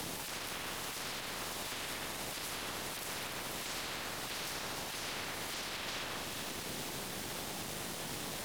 Door opening stairs walking
A quiet staircase between two floors in an old house in Berlin. A woman opens a old wodden door on the upper floor, then closes it and walks downwards. She passes the microphone from right to left and walks three floors down.
old, creaky, footsteps, door, field-recording, squeak, wooden, berlin, germany, opening, stairs, walk, close, squeaking, wood, down, creak, open, german, steps, walking, squeaky, feet, closing, floor, woman, stair, stereo, house, staircase